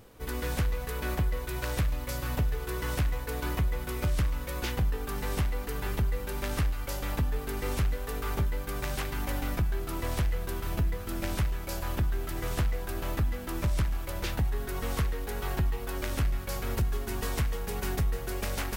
Pretty standard EDM. Created with the stock stuff in Logic Pro X as well as this drum Loop: